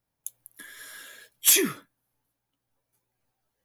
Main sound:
sneeze